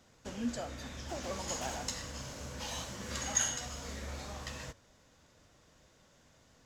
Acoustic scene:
restaurant